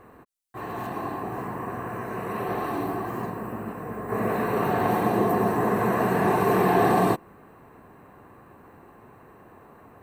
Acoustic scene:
street